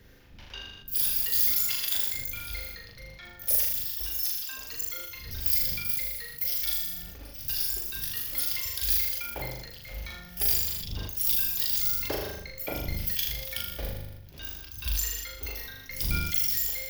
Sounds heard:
footsteps, keychain, phone ringing